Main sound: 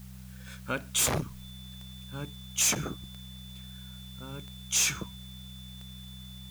sneeze